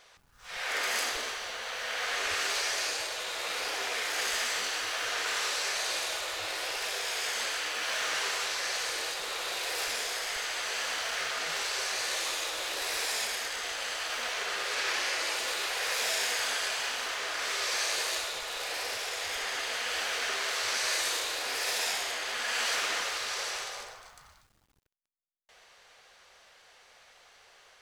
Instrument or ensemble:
ocean drum